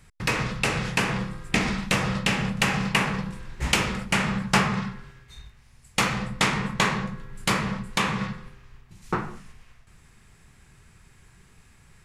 Sound from a blacksmith hitting metals with hammer.